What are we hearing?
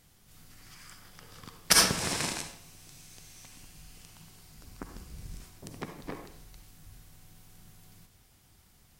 Striking a match. Recorded on MD with dynamic Microphone. Little Roomverb.